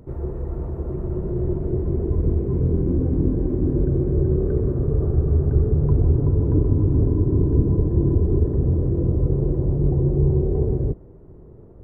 subwat out
Fx_Soundscapes from manipulating samples(recording with my Zoom H2)
fx, lfe